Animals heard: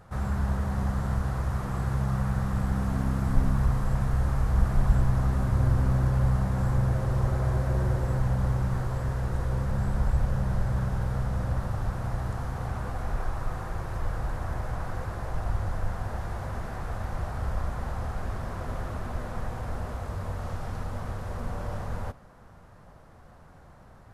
unidentified bird